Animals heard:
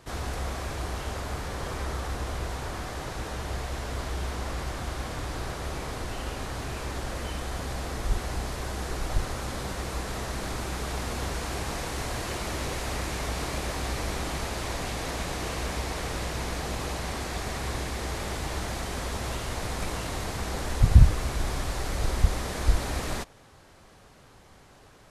American Goldfinch, American Robin